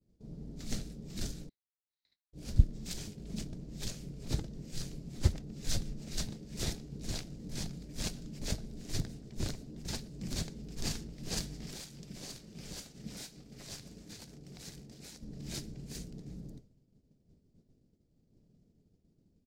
Grass Footsteps
Recorded myself shaking a bag of pretzels with the salt still in.
Foliage, Footsteps, Grass